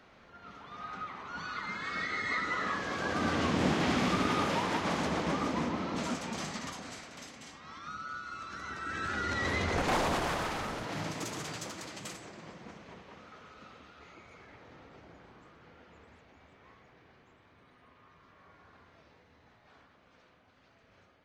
SCB005 Rollercoaster
A small field recording of a roller coaster at Santa Cruz Beach Boardwalk, California USA. Memorial Day Weekend 2010.
ambient, amusement, beach-boardwalk, california, carnival, fair, field-recording, fun, noise, park, people, rides, roller-coaster, santa-cruz, screaming, screams, usa